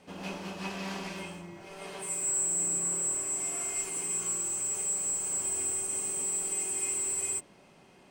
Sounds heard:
drill, power tool, tools